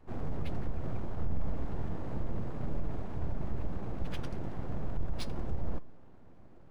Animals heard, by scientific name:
Caedicia simplex